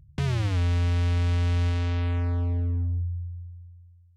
Jungle Bass Hit F1
Jungle Bass [Instrument]